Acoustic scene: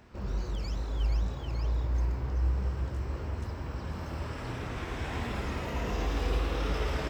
street